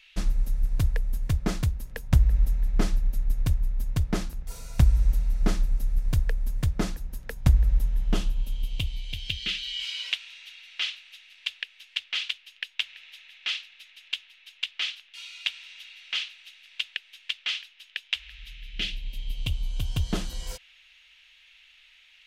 90 EQ slide break 1
Having experimented more, I created another break with LFO band frequencies adjusted to create a white noise type break. I then played them simultaneously and mixed one into the other to create the effect of moving the EQ in real time.
This is recorded at 90 bpm for the continuum 4 project. You can visit the thread here:
Here are the sounds used in the break: